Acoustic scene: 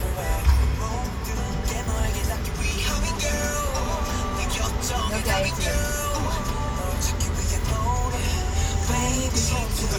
car